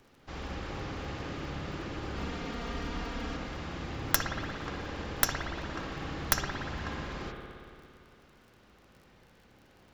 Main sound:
valve